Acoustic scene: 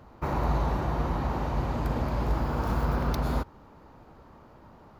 street